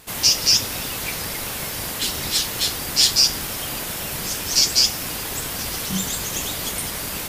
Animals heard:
Northern Puffback, Tawny-flanked Prinia